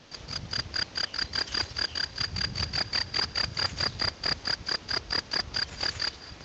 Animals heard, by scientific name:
Gryllus campestris